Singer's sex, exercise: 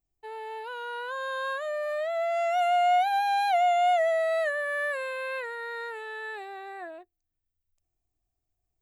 female, scales